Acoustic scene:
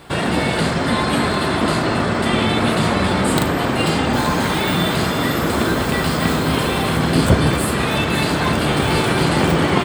street